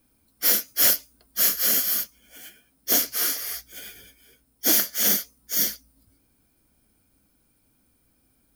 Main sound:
sniff